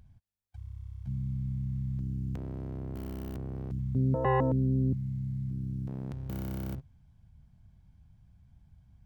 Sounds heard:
keyboard (musical), musical instrument, music